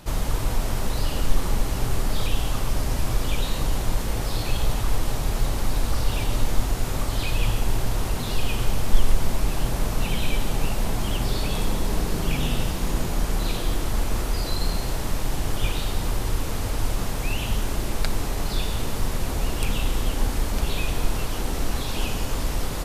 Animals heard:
Red-eyed Vireo, Scarlet Tanager